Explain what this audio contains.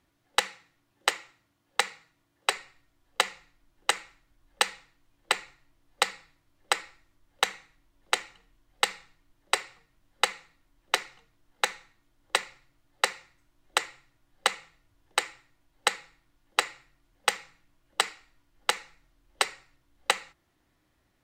Setting up a metronome and click on cca 60 BMP in medium room.
metronom, metronome